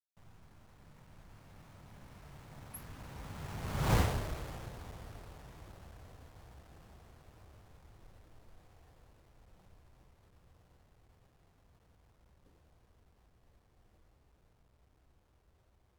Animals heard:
unidentified bird